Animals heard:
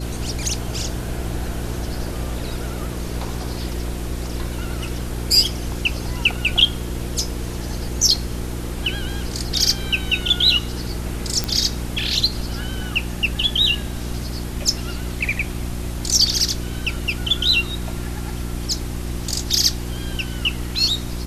Red-backed Scrub-Robin